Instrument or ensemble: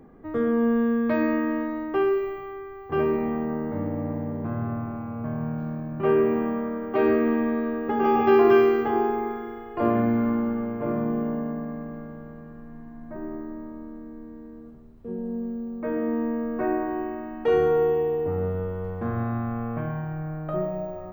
solo piano